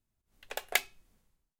Old intercom button press and release 2
flat, foley, house, intercom, old, sample, telephone